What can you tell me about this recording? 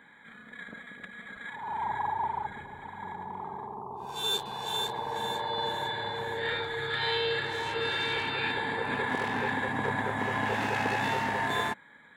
The Real Sound of Flesh Becoming Metal FunkyM Hello Demix
funky, muskrat, soundscape